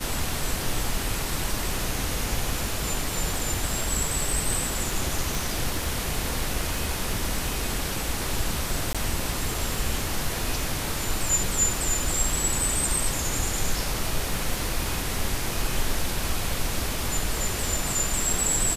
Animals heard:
Golden-crowned Kinglet, Red-breasted Nuthatch